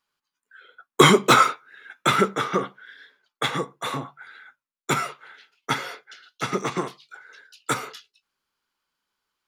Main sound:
cough